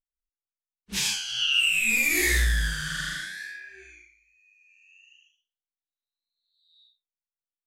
STING, HI TO LOW. Outer world sound effect produced using the excellent 'KtGranulator' vst effect by Koen of smartelectronix.